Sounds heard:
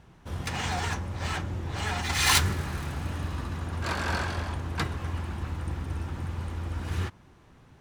truck, motor vehicle (road), vehicle